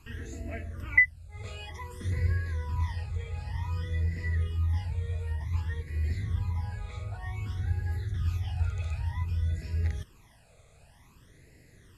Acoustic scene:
car